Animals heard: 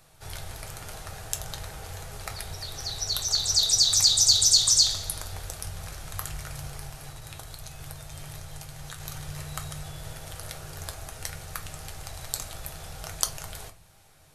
Black-capped Chickadee, Ovenbird